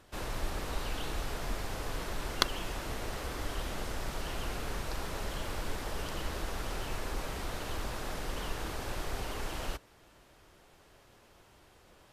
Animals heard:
Red-eyed Vireo